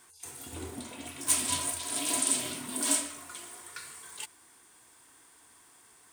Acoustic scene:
restroom